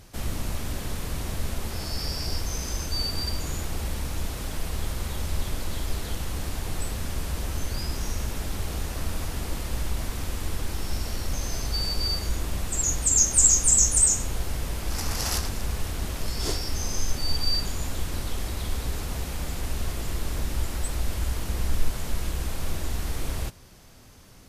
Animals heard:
Black-throated Green Warbler, Blackburnian Warbler, Ovenbird